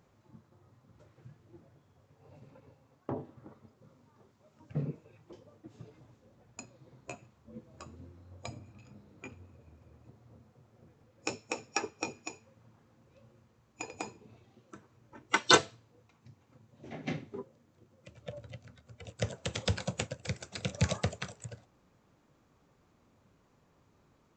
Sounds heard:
cutlery dishes, keyboard typing